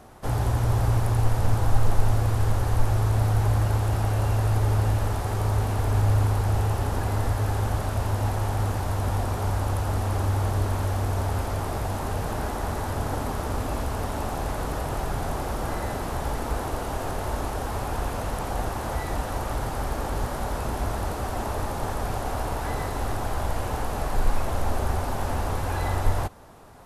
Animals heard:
Ring-billed Gull